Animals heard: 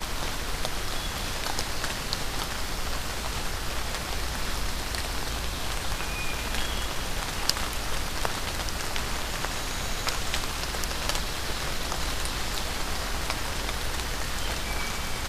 Golden-crowned Kinglet, Hermit Thrush, Ovenbird